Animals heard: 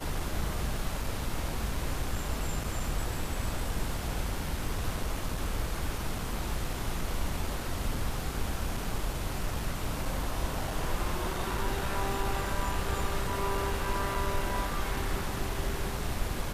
Golden-crowned Kinglet